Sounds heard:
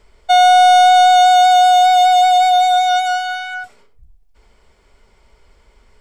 wind instrument and woodwind instrument, musical instrument, music